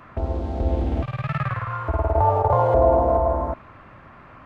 Synth Loop 28 - (140 BPM)
Cinematic, Drone, Drums, Looping, Pad, Piano